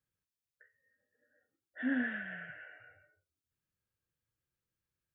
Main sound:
sigh